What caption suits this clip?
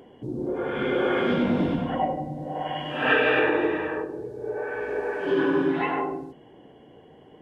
alien corridors
a lo fi trundle down the corridor of an 50s alien vessel.
50s, alien, alien-effects, alien-fx, b-movie, drone, lo-fi, sci-fi, spaceship